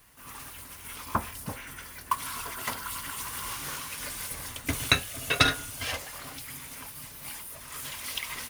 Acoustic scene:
kitchen